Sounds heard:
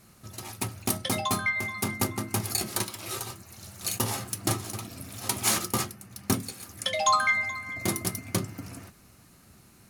cutlery dishes, phone ringing, running water